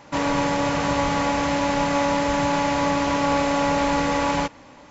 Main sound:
fan